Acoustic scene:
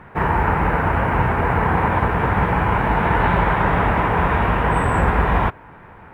street